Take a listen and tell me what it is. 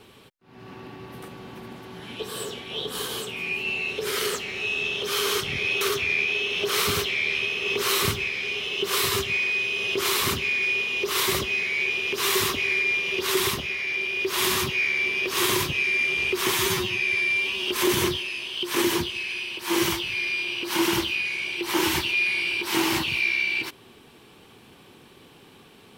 Liquid nitrogen being dispensed from a tank into a liquid nitrogen holder. I'm not sure why the tanks scream and breathe like that but they all seem to do it. The gas rushing is nitrogen that has evaporated, the sound gets lower as liquid goes through the hose.